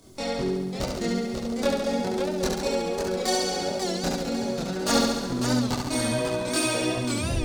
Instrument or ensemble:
acoustic guitar